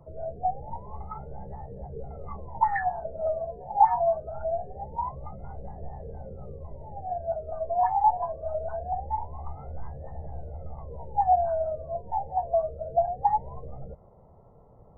Space Whistle
Heavily processed VST synth sounds using various filters, reverbs and phasers.
fx, effects, VST, effect, Whistle, noise, reverb, Space, filter, sound